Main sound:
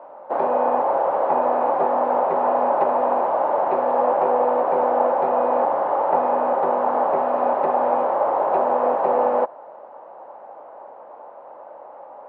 slide rail